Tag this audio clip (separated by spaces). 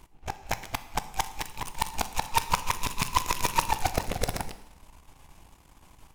clog pill MTC500-M002-s13 bottle hooves plastic horse